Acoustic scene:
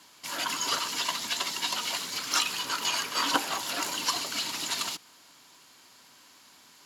kitchen